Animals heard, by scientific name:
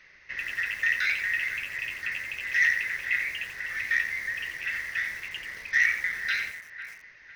Boana bischoffi, Sphaenorhynchus surdus